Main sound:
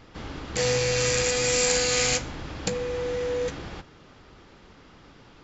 slide rail